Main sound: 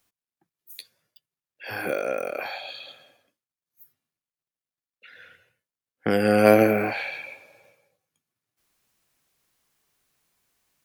sigh